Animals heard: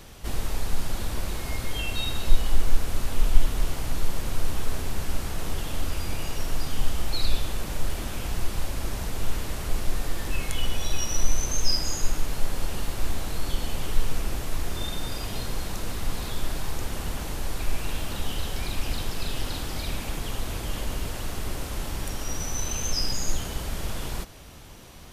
Black-throated Green Warbler, Blue-headed Vireo, Eastern Wood pewee, Hermit Thrush, Ovenbird